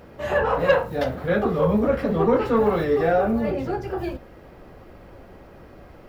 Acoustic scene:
elevator